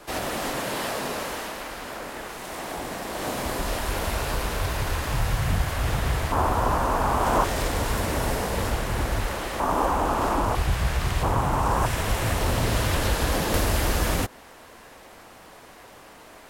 Seaside Stereo 1
Raw recording of the seaside. Edited with Audacity.